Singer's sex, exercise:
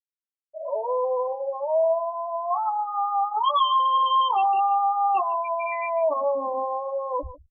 female, arpeggios